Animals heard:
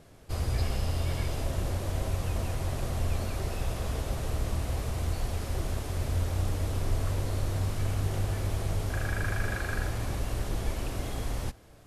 unidentified bird